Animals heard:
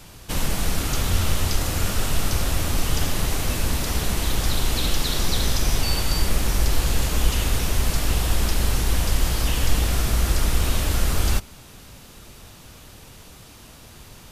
Black-throated Green Warbler, Eastern Chipmunk, Ovenbird, Red-eyed Vireo